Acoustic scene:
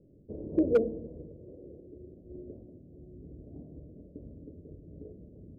elevator